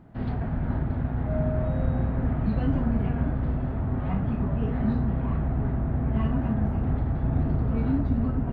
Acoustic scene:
bus